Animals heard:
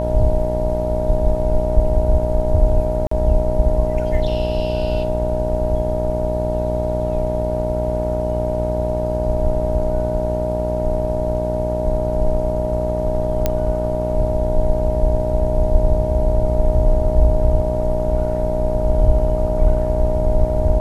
Red-bellied Woodpecker, Red-winged Blackbird